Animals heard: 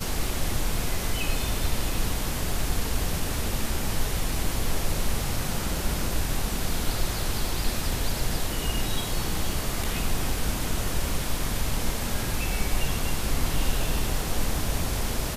Common Yellowthroat, Hermit Thrush, Red-winged Blackbird